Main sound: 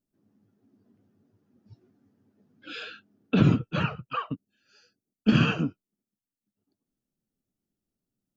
cough